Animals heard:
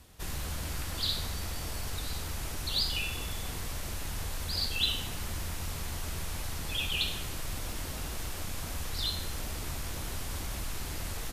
Black-capped Chickadee, Red-eyed Vireo, Yellow-rumped Warbler